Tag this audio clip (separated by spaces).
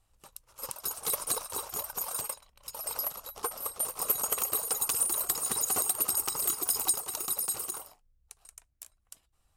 box Caixa-ferramenta Machine Tool